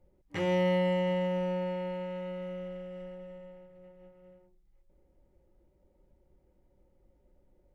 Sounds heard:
bowed string instrument, musical instrument, music